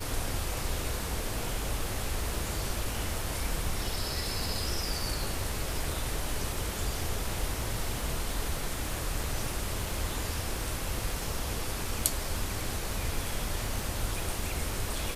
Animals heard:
Orange-crowned Warbler, Pacific-slope Flycatcher